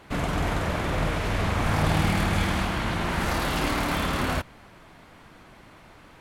Traffic ambience recorded at Haridwar, India. Indistinct children and people chatter also can be heard.